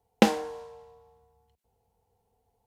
Snare sample - 2015 - 8 Gentle
Snare_sample_-_2015_-_8_Gentle